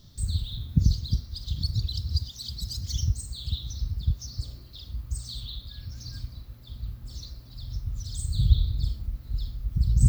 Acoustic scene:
park